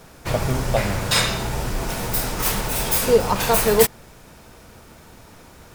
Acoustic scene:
restaurant